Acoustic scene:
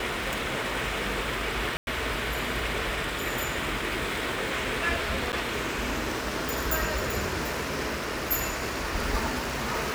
park